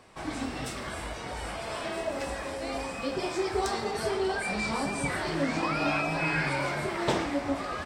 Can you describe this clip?
funfair France ambiance
A large fun fair in Lyon France. In the middle of several attractions for kids. Noises, barker, people screaming in the background. Stereo. Recorded with a Marantz PMD 660, internal mic.